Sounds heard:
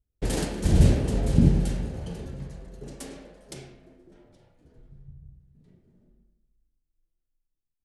crushing